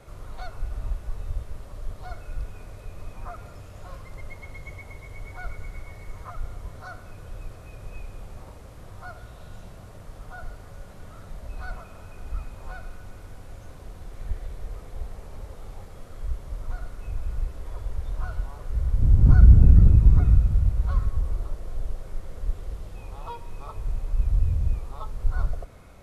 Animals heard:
Canada Goose, Pileated Woodpecker, Tufted Titmouse